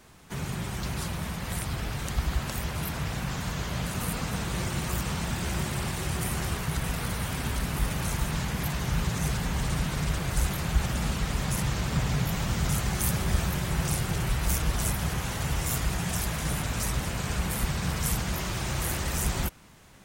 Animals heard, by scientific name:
Chorthippus brunneus